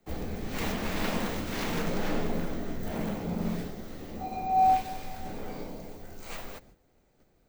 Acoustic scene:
elevator